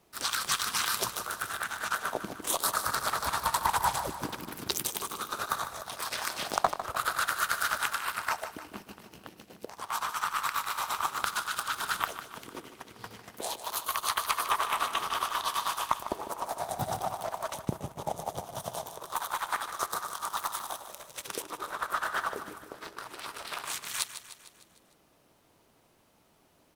Tested out my new Zoom F8 with a Slate Digital ML-2 Cardiod Smallcondenser-Mic. I decided to record different sounds in my Bathroom. The Room is really small and not good sounding but in the end i really like the results. Cheers Julius